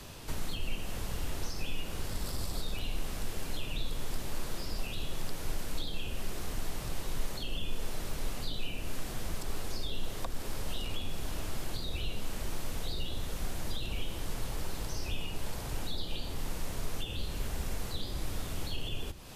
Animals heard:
Red-eyed Vireo